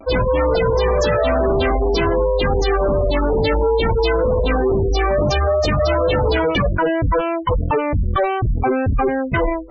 Nord keys 4 Bar 130 1 Minute
Nord Lead 2 - 2nd Dump
ambient, backdrop, background, bass, bleep, blip, dirty, electro, glitch, idm, melody, nord, resonant, rythm, soundscape, tonal